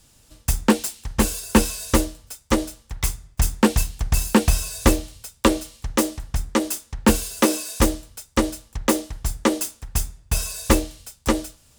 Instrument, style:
drum kit, neworleans